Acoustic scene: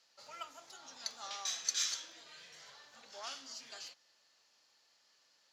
crowded indoor